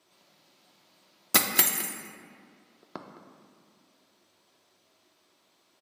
the sound of metal (butterknife, wrench, hammer, screwdriver, whatever you want?)being dropped on a concrete surface. recorded w/ my iphone 4s. enjoy!